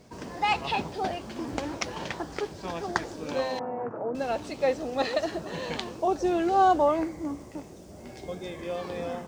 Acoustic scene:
park